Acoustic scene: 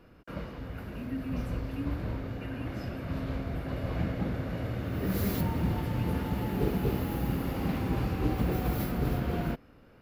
subway station